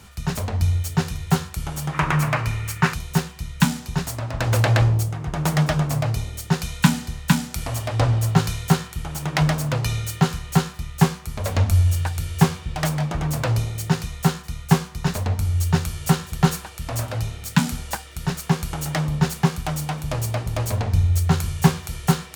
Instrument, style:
drum kit, latin